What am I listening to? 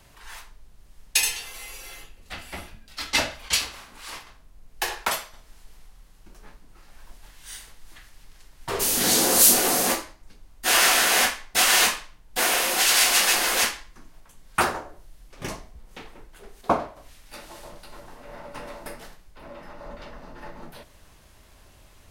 07-00 Atmosphere of workroom
atmosphere of workroom
atmosphere-of-workroom, CZ, Czech, Panska